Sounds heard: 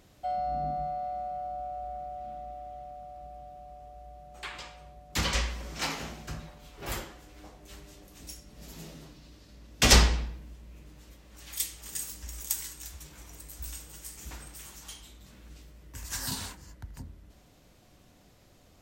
bell ringing, door open close, footsteps, keychain